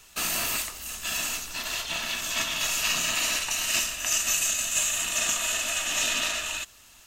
This is a sample from the plug on the bottom of a shaving cream can getting pulled out and the resulting release of air pressure and shaving cream. If you're good enough at editing, you can make this into an explosion, a weapon, a hydraulic release, or some sort of gloopy lava bubbling sound, or anything else you can create with this. Credit would be nice but is not required. Recorded with a TASCAM DR07 DISCLAIMER: Potentially dangerous actions were performed to create this sound. I don't recommend attempting to recreate this and I'm not responsible for your actions.